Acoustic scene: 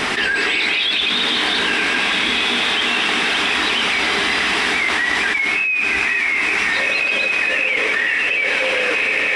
park